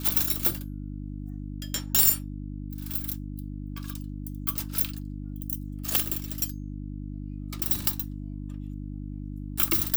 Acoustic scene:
kitchen